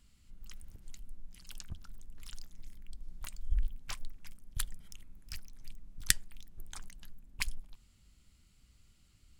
gentle hitting a spoon on a plate of wet food
a, food, gentle, hitting, plate, spoon, wet